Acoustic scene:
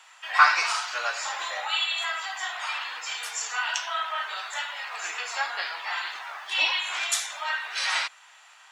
restaurant